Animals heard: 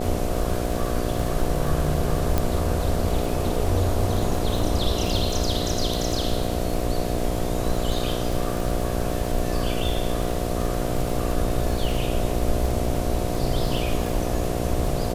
Eastern Wood pewee, Ovenbird, Red-eyed Vireo